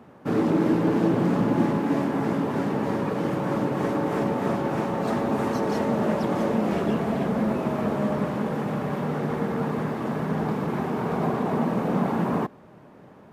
Thunderbolt 1000AT Waikiki Public Library
Honolulu, Hawaii. Thunderbolt 1000AT near the Waikiki Public Library. Wednesday July 1, 2015 at 11:45 AM. Siren is set on chopper level 7. Can faintly hear a Modulator 3012 wind down in the background.